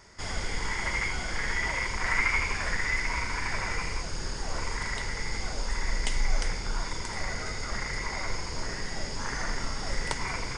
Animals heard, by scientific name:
Boana albopunctata, Physalaemus cuvieri